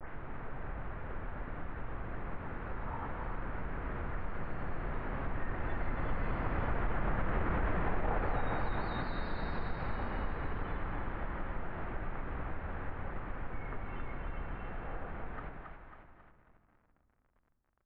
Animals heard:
Black-throated Blue Warbler, Hermit Thrush, Winter Wren